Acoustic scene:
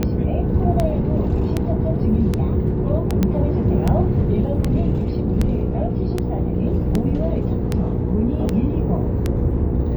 bus